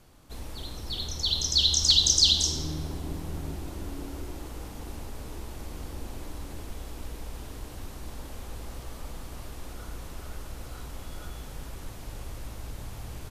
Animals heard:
American Crow, Black-capped Chickadee, Ovenbird